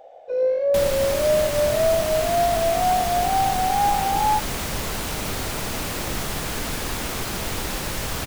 Created with granulab and cool edit from mangled voices inspired by jillys arcade sounds. Who remembers Jilly's Arcade?
granular, synthesis, jillys